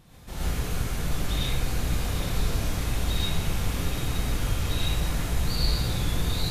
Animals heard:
American Robin, Eastern Wood pewee